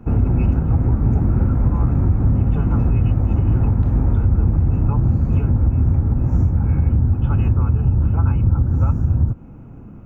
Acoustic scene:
car